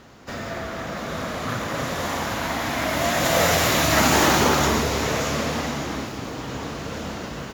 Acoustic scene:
street